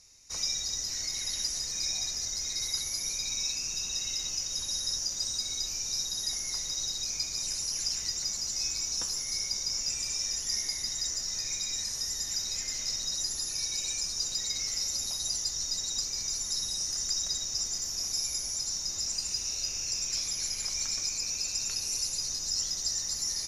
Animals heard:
Black-faced Antthrush, Buff-breasted Wren, Goeldi's Antbird, Hauxwell's Thrush, Paradise Tanager, Rufous-fronted Antthrush, Striped Woodcreeper